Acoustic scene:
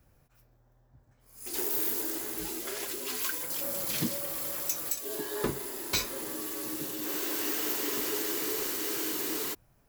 kitchen